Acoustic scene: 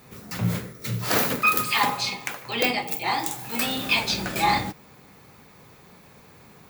elevator